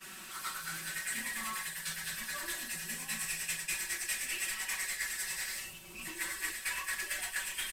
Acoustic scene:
restroom